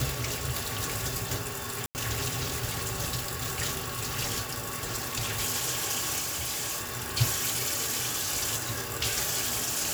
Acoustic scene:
kitchen